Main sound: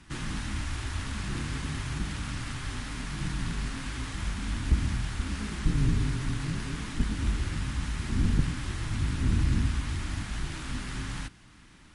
thunder